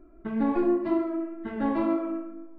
glassy dark piano melody